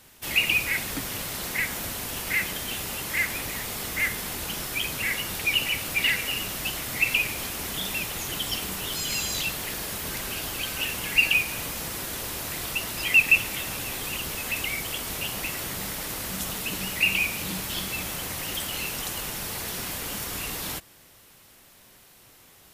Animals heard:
Common Bulbul, Gray-backed Camaroptera, White-bellied Go-away-bird